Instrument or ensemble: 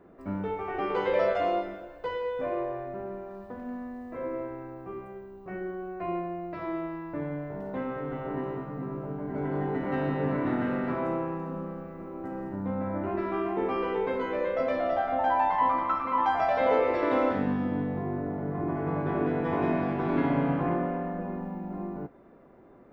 solo piano